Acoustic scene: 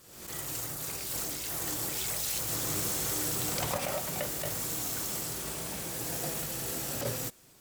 kitchen